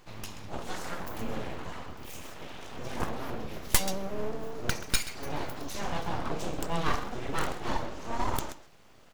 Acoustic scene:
restaurant